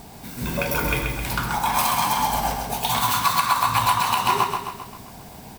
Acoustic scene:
restroom